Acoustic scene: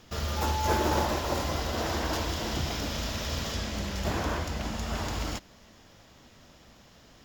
residential area